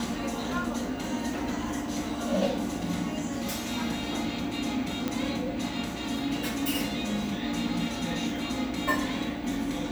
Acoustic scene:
cafe